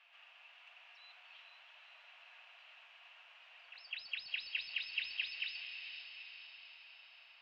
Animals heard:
Hawaii Amakihi, Warbling White-eye